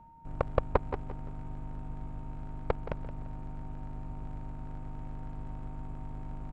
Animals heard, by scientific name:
Barbitistes serricauda